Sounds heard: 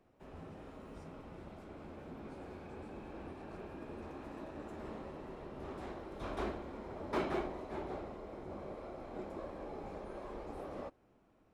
subway and metro and underground, rail transport, vehicle